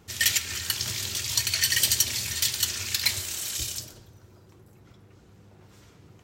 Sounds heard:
cutlery dishes, running water